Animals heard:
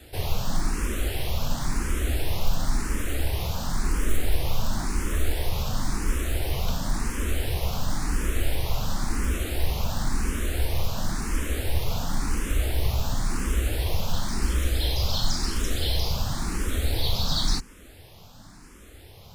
Ovenbird